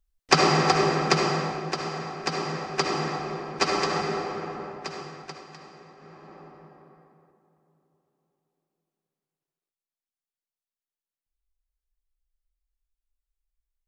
I took ted the trumpets switch and added an echo to make it sound like a fluorescent light turning off in a warehouse.
a sound requested by jcharney: "a sample of fluorescent lights shutting down... that crazy slamming noise of large numbers of them"
composited in VEGAS to sound like a lot of them being turned off.